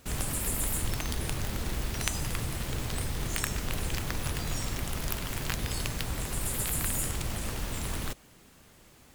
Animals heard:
Blackburnian Warbler, Blue-headed Vireo, Ovenbird, Wood Thrush